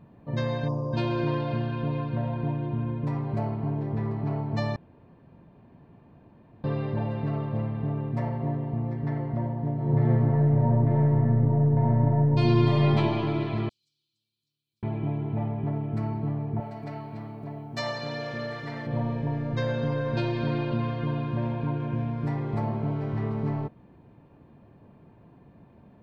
Extract of "Sweetness dark" Ambience track.
Synths:Ableton live,kontakt,Silenth1,Radium.